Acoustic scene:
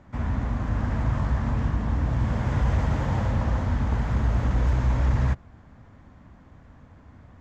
street